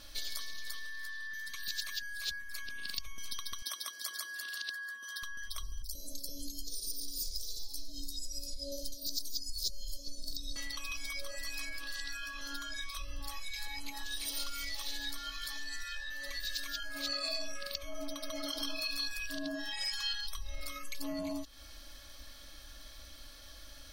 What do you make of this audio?
coin + glass + bell textures
hit, percussion, bell, glass, metal, pocket, coin, metallic, texture, ring, atmosphere